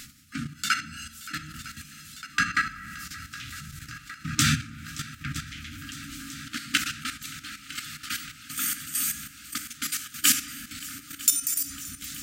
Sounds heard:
cutlery dishes, wardrobe drawer open close